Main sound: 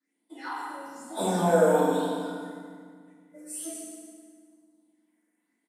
sigh